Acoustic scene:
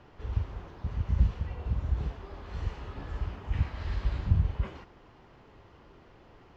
residential area